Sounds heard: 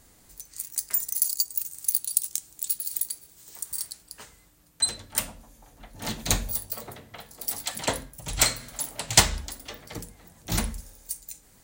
door open close, footsteps, keychain